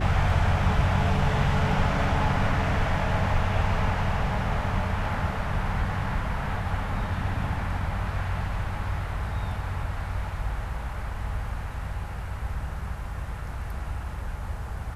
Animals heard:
unidentified bird